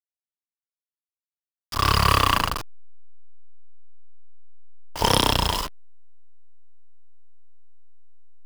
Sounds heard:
breathing, respiratory sounds